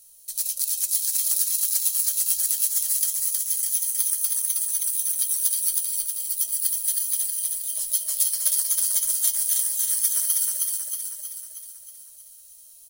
This sound was created by shaking small wooden beads in a glass jar.
Recorded with a Zoom H4N recorder and a Rode M3 Microphone.